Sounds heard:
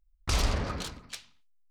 gunshot and gunfire, explosion